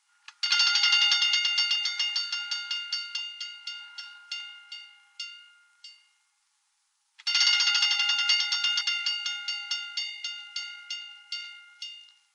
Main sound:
fire alarm